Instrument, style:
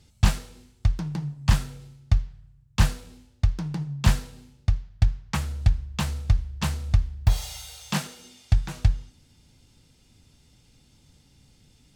drum kit, rock